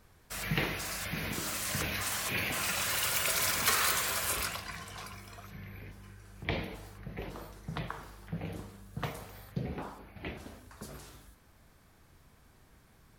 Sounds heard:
footsteps, running water